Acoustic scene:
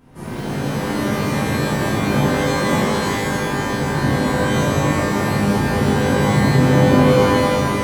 bus